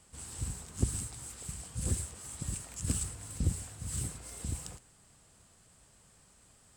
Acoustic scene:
residential area